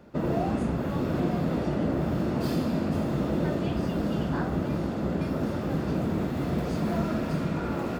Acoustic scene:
subway